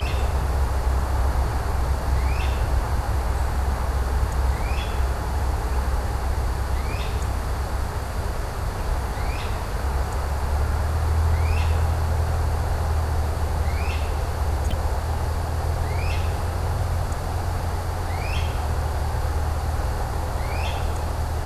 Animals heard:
Great Crested Flycatcher